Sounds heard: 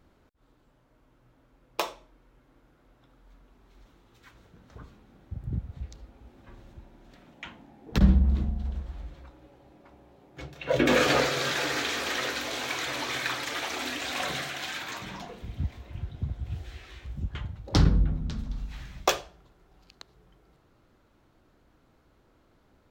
door open close, light switch, toilet flushing